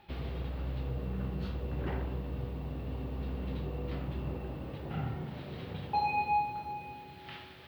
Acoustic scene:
elevator